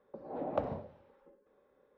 Wooden chair 3
Moving a wooden chair on a wooden floor.
{"fr":"Chaise en bois 3","desc":"Déplacement d'une chaise en bois sur du parquet.","tags":"chaise bois meuble bouger déplacer"}
furniture, moving, table, wooden